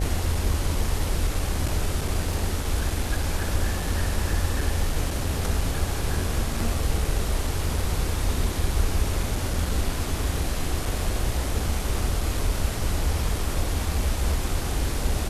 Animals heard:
Pileated Woodpecker